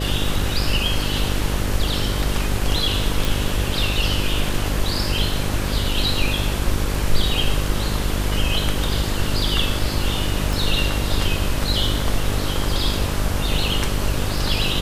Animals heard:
Red-eyed Vireo